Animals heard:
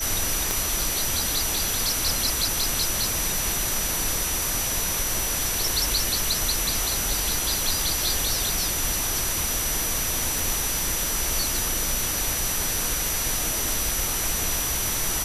Hawaii Amakihi